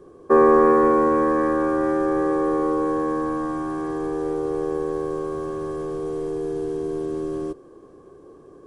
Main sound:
piano